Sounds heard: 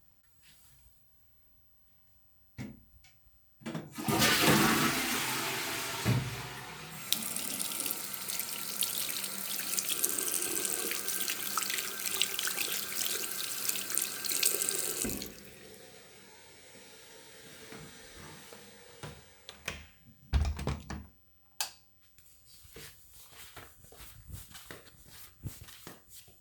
door open close, footsteps, light switch, running water, toilet flushing